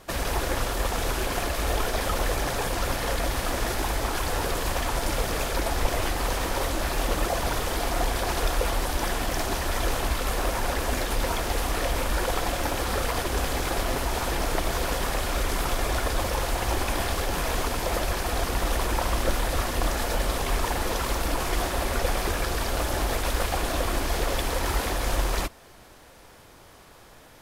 Just a waterfall
stream, flow